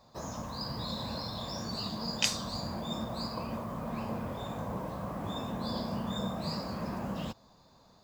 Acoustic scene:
park